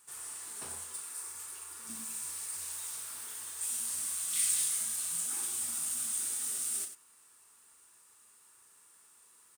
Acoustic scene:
restroom